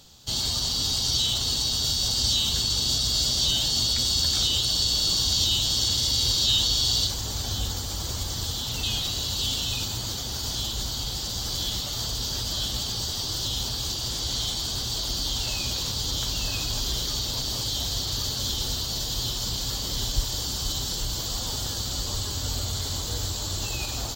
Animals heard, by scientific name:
Neotibicen pruinosus